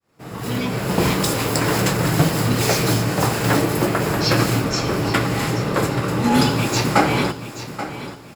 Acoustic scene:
elevator